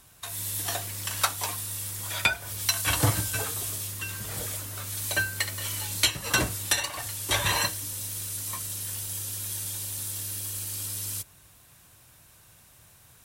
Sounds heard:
cutlery dishes, microwave, running water